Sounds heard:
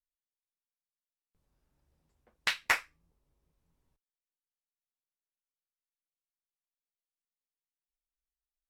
clapping, hands